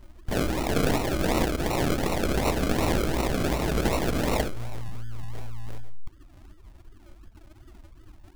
DJB 57 blast
Some Djembe samples distorted
dark, distorted, distortion, drone, experimental, noise, perc, sfx